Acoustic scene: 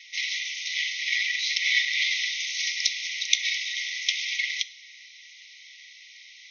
restaurant